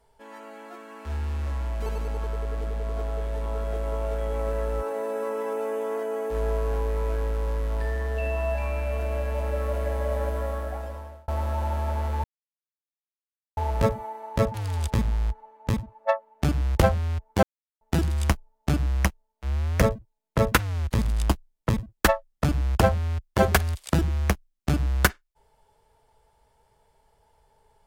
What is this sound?
Bit Forest Intro music
Intro theme music of for a concept track called bit forest